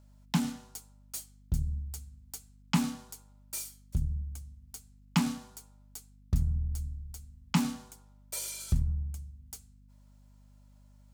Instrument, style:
drum kit, rock